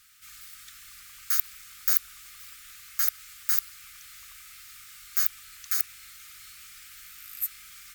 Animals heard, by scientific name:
Poecilimon veluchianus